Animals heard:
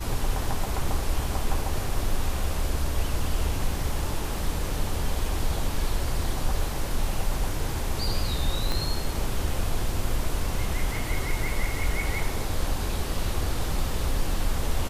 Eastern Wood pewee, Unknown Woodpecker, White-breasted Nuthatch